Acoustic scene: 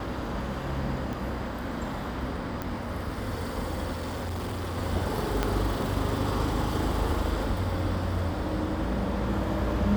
residential area